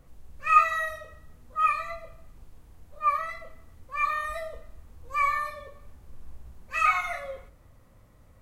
young male cat dying to get outside to sow some wild oats.
Recorded with Zoom H4n.